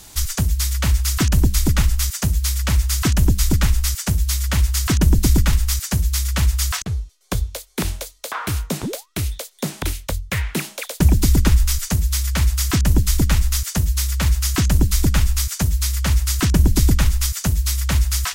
Music loop
loop, soundtrack